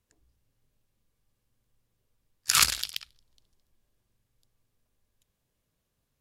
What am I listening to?
Cracking Eggshell fast, sounds like breaking bones.